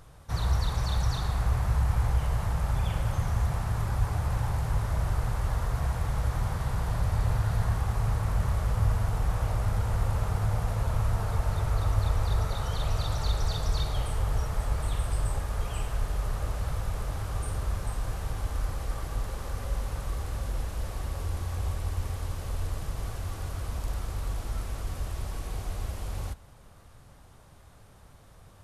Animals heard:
Gray Catbird, Ovenbird, unidentified bird